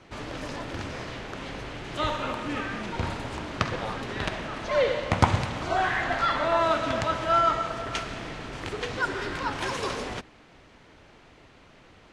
kids playing soccer in front of opera or courtyard +distant traffic Marseille, France2 MS
playing, kids